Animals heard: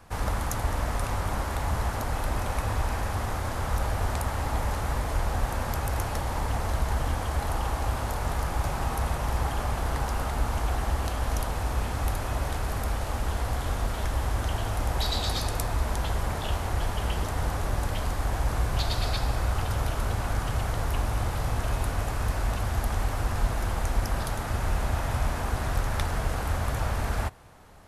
Red-winged Blackbird